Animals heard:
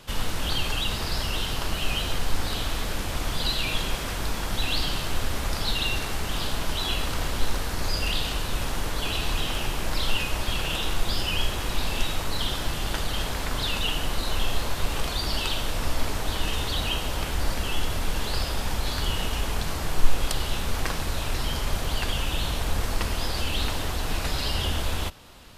Red-eyed Vireo